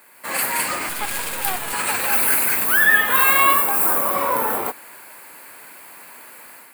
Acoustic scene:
park